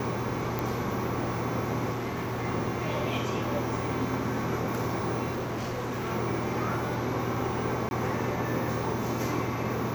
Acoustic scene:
cafe